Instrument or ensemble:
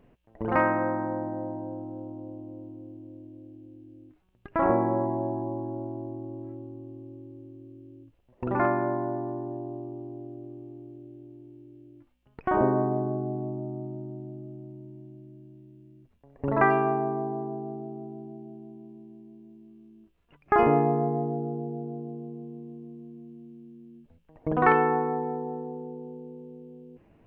electric guitar